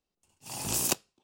measuring-tape
Measuring tape mechanism, rolling in, fast.
tape, measuring-tape, mechanism, rolling